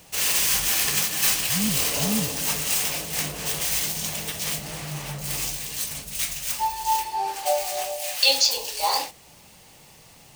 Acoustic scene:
elevator